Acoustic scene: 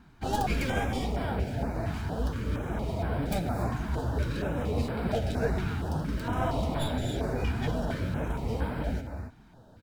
residential area